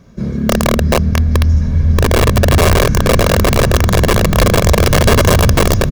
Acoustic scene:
street